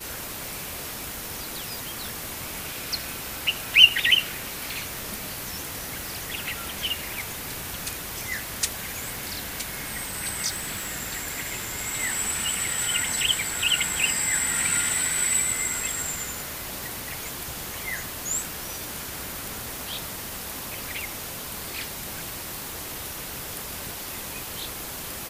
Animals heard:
African Black-headed Oriole, Common Bulbul